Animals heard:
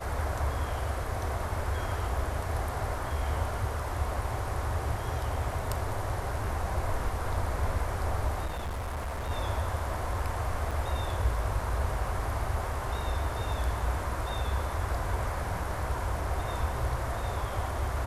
Blue Jay